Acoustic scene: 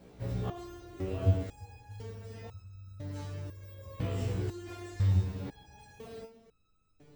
cafe